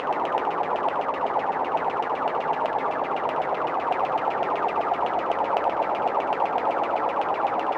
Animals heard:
American Robin, Pacific-slope Flycatcher